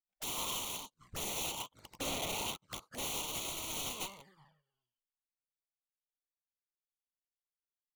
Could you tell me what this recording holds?
Zombie Burst
Creature, Growl, Horror, Monster, Roar, Scary, Scream, Zombie